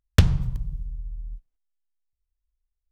Kick Of God Wet 026
set, realistic, god, drum, drumset